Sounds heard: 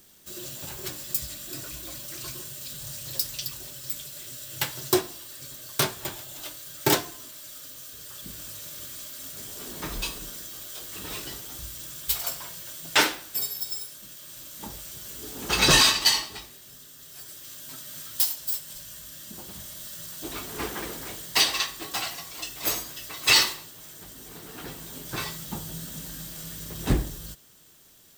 cutlery dishes, running water